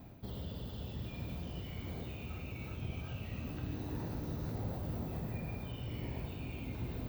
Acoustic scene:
park